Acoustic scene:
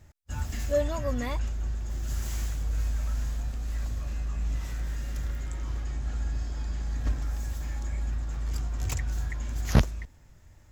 car